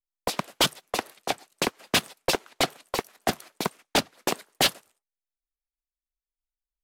FX Footsteps Stoomtroopers 02
feet, foley, foot, footstep, footsteps, shoe, step, steps, walk, walking